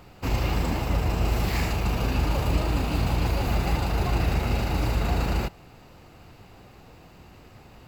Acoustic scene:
street